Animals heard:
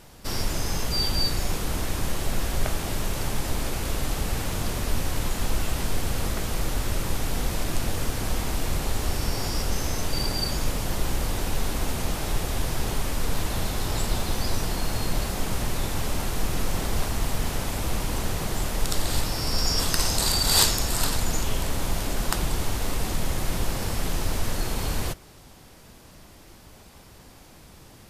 Black-throated Green Warbler, Yellow-rumped Warbler